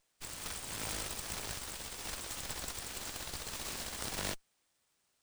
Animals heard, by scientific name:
Tettigonia viridissima